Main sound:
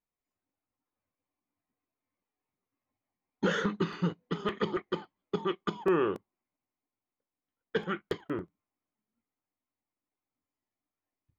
cough